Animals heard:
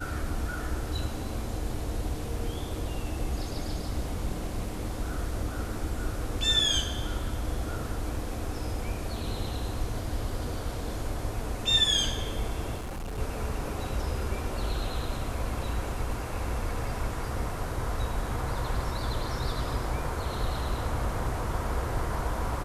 American Crow, American Robin, Blue Jay, Common Yellowthroat, Eastern Towhee